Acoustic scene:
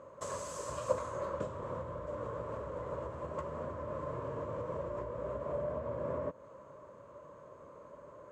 bus